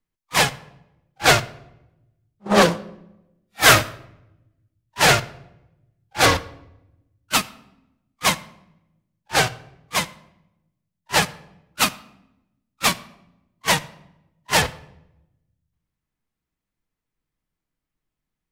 Bullet passbys
Bullets whizzing by.
Pitched and time shifted layers of cars passing. All then dumped into a sampler and run through multiple, randomized LFOs which subtly varied the pitch, time, and saturation on each playback.
It's pretty easy to build up a nice catalog of unique bullet whizzes this way versus cutting each by hand.
whiz-by, whooshes, gun, firearm, pass-by, Bullet, ricochet, whizzes, whiz, Whoosh